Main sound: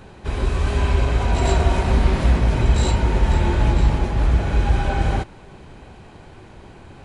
train